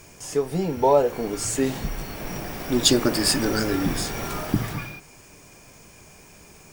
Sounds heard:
male speech and man speaking, speech, human voice